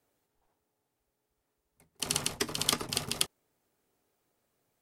loading a typewriter with paper and typing a few lines of gibberish.
recorded with rode podmic.